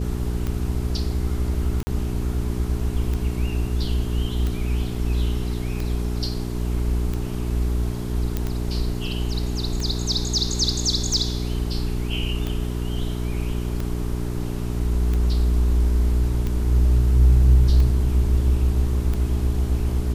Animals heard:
Ovenbird, Scarlet Tanager